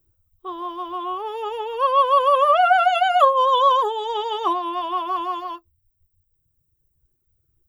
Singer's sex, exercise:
female, arpeggios